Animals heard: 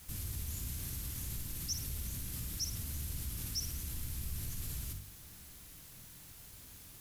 White-crowned Sparrow